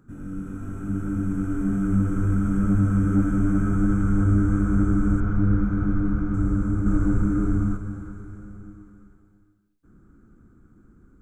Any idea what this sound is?
Evil Choir
Pad sound, with a deep bassy vocal tone and slight reverberation to add to the spooky effect.
dirge, ambient, vocal, bass, pad, soundscape, choir, dark